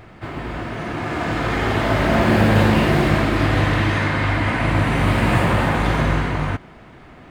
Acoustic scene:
street